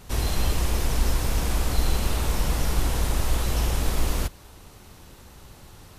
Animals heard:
Red-eyed Vireo, Winter Wren